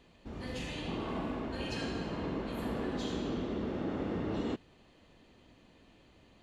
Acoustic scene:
subway station